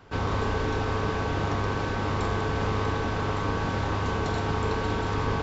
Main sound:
pump